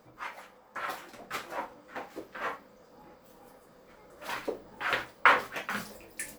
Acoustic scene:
restroom